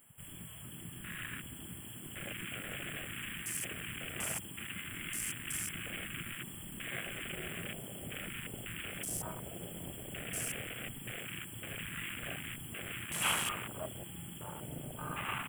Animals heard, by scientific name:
Loxoblemmus arietulus